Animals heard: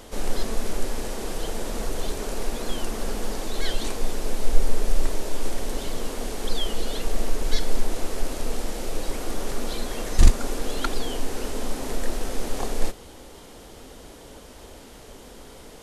Hawaii Amakihi